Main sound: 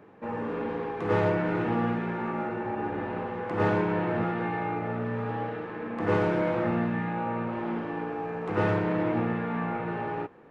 piano